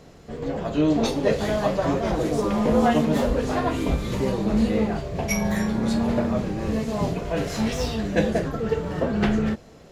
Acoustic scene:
crowded indoor